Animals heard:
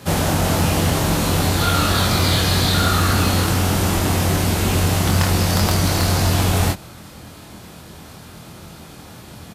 American Crow, Chestnut-sided Warbler, Ovenbird